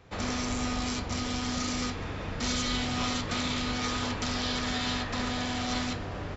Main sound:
slide rail